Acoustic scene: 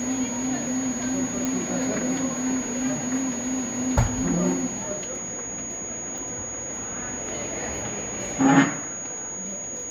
cafe